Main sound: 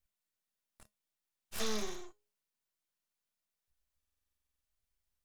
sigh